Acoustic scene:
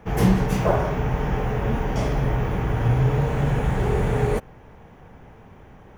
elevator